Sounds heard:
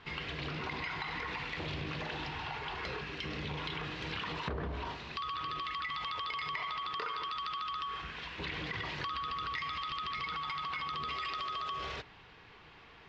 cutlery dishes, phone ringing, running water